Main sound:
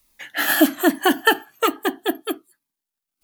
laughter